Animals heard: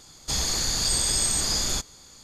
unidentified bird